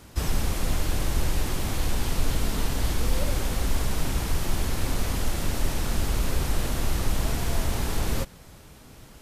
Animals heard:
Golden-crowned Kinglet, Mourning Dove, Yellow-rumped Warbler